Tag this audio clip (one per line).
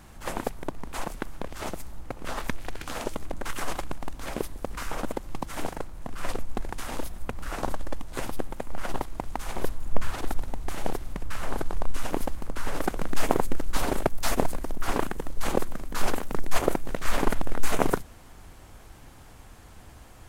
SFX
effect
step
foot
sound
walk
recording
FX
footstep
snow